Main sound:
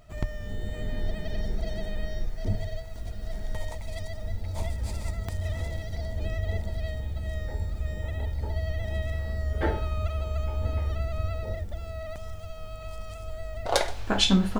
mosquito